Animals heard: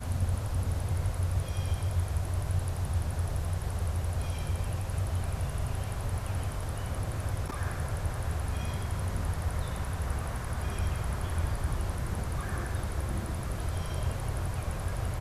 Blue Jay, Red-bellied Woodpecker